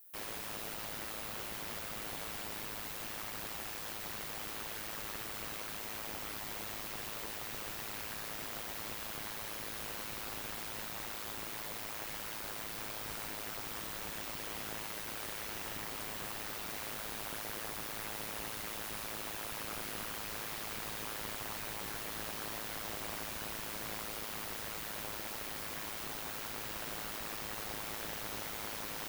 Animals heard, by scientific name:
Roeseliana ambitiosa